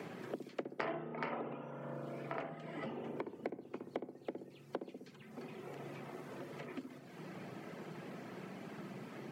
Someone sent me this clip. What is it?
door spring03
Contact mic on a door with a spring